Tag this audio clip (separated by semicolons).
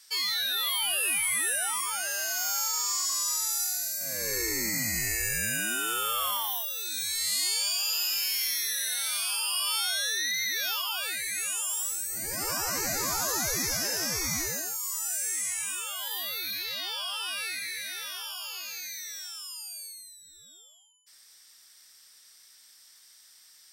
fm-synthesis; heterodyne; radio; radio-tuning